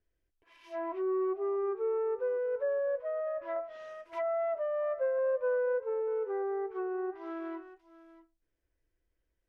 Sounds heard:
wind instrument and woodwind instrument, musical instrument, music